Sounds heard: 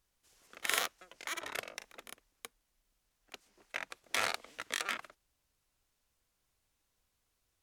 squeak